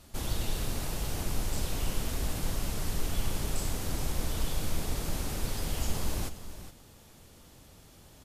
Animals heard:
Red-eyed Vireo